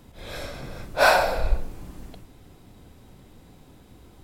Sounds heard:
sigh, human voice